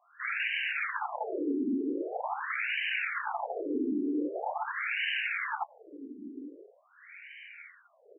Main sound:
fan